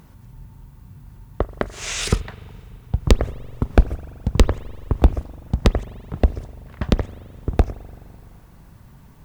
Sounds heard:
walk and footsteps